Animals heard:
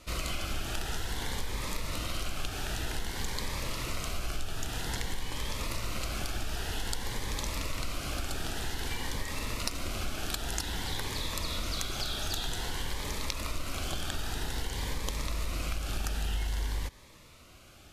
Ovenbird, Rose-breasted Grosbeak, Wood Thrush